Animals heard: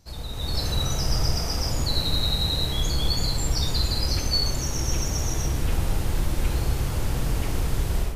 Eastern Wood pewee, Winter Wren